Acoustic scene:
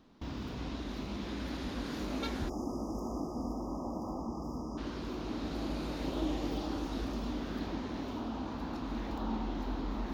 street